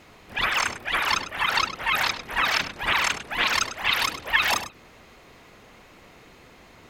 Alien Alarm
A weird sound I made accidentally. Good for warning sirens aboard a UFO.
I recorded my voice saying "Testing one, two, three," having that play on three simultaneous tracks with a slight offset, then reversing, speeding up, and adding several phasers and repeats. (I use Audacity)
alien, sci-fi, space, ufo